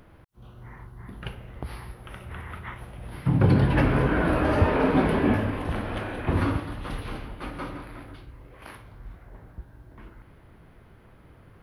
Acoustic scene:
elevator